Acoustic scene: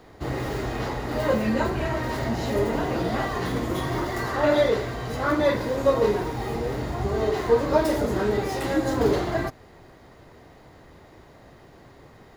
cafe